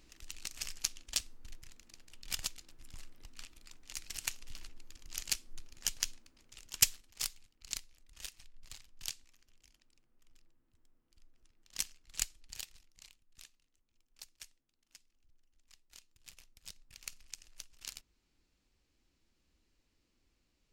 Me doing a quick solve of a 3x3x3 Cube